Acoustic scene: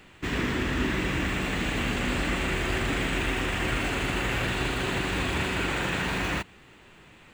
residential area